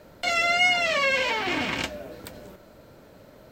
A door creaking
hinge, door, creaking